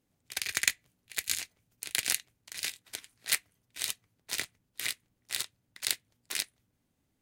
This is the sound of a 12" pepper grinder in use.
Recorded with a Schoeps MS mic setup onto a Sound Devices MixPre-6
dinner, grinder, canteen, pepper, salt, cafe, diner, food, plates, restaurant, eat, dish, eating, breakfast, plate, lunch, dining